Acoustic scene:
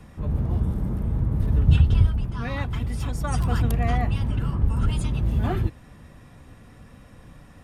car